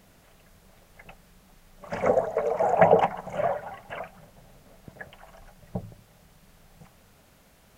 I recorded sounds from a bathtub in a studio at school both beneath and above the surface at the same time using some hydrophones and some condenser mics (I think I used a pair of Rode NT5s).
This sound and the other sound in this pack are recorded simultaneously and can be used in combination, which makes it easy to make your own mix of them.